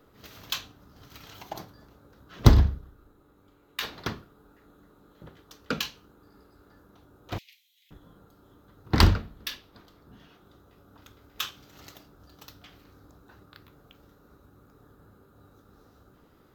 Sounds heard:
light switch, window open close